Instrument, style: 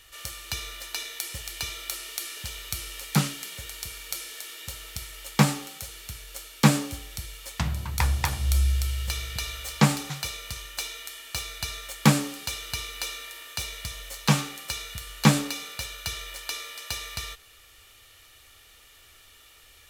drum kit, latin